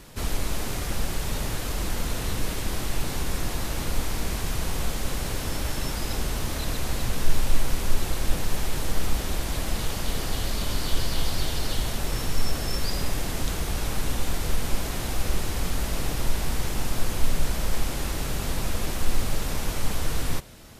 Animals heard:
Black-throated Green Warbler, Ovenbird, Red Crossbill